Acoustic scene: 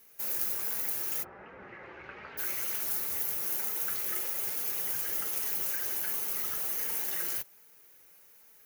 restroom